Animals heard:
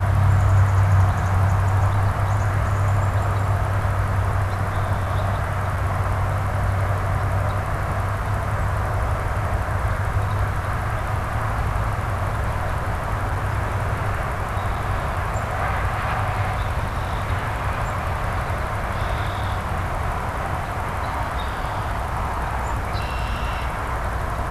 Red-winged Blackbird